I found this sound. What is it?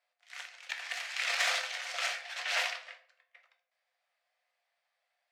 A crumpled up piece of paper being flattened back out again.
paper, wastepaper, scrunched, crumpled, ball